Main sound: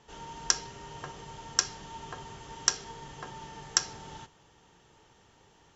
valve